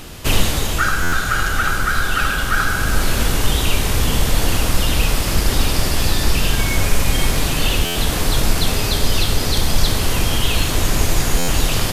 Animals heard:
American Crow, Black-and-white Warbler, Chipping Sparrow, Hermit Thrush, Ovenbird, Red-eyed Vireo